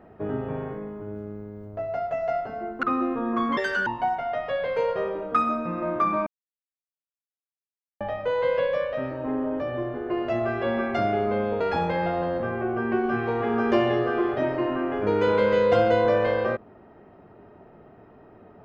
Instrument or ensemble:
solo piano